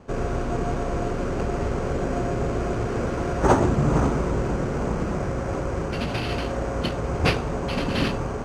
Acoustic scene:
subway